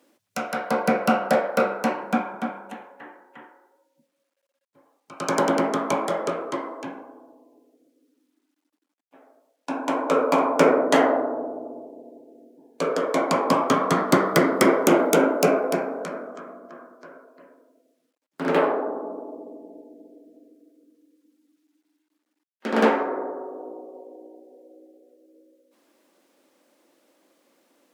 timp rolls
some timpani rolls, flams, etc. 'performed' (i certainly do not claim to be a good timpanist) on both drums, tuned to G (low) and C (high). mono, mic positioned about 80 cm above and between drums.
recording setup (applies to all these timpani samples): Marshall MXL 2003 condenser mic > ART Digital MPA tube preamp > M-Audio Delta 1010.
drum, drums, flickr, hit, percussion, timpani